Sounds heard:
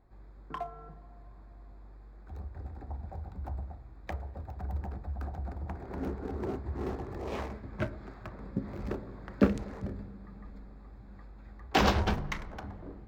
keyboard typing, phone ringing, window open close